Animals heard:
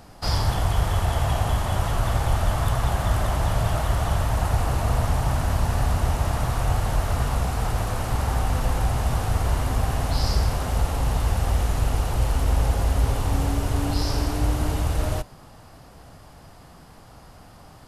American Woodcock, Northern Cardinal